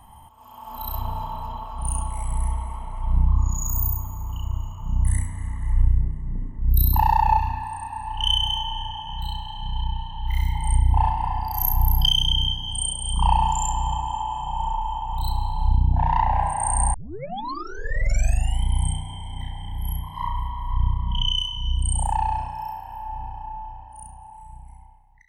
Ambience Dark Drone
an intriguing soundscape out of my synth experiments maybe useful for cinematic purpose.
Movie, Ambient, suspense, background, Atmosphere, moog, Monster, Scary, abstract, Ambiance, Alien, Creepy, Crime, synth, Cinematic, thrill, score, Drone, Film, dark